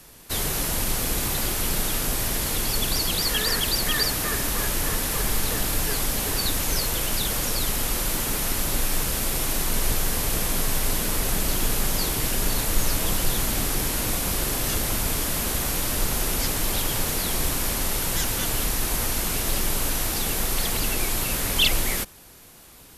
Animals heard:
Erckel's Francolin, Hawaii Amakihi, Red-billed Leiothrix, Yellow-fronted Canary